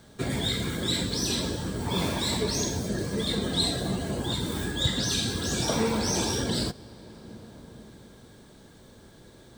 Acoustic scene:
residential area